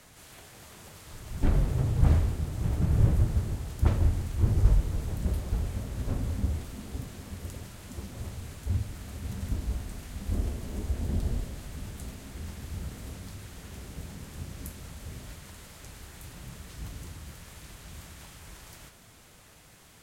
thunder, medium rain
7dB boost, no processing
zoom h6, xy capsule